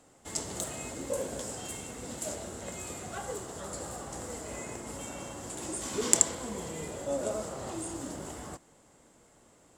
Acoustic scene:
subway station